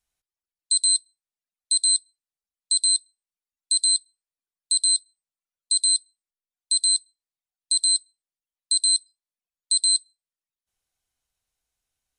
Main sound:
alarm